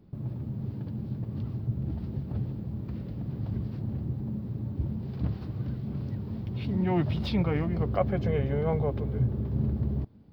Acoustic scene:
car